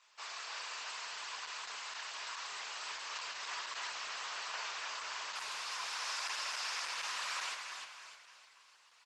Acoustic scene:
street